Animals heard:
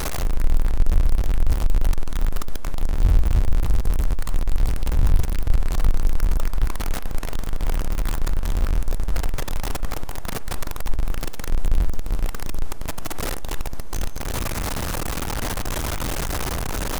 Black-throated Green Warbler